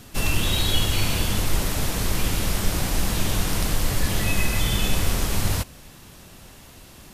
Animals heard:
Hermit Thrush